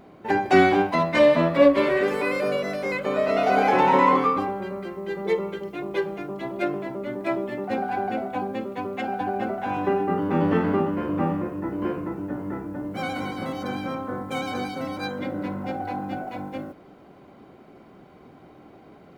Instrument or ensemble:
accompanied violin